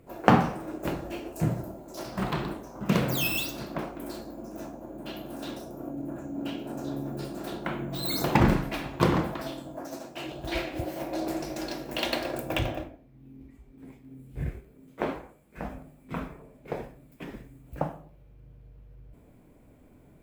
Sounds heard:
footsteps, running water, window open close